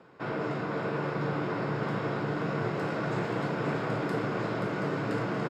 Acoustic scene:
elevator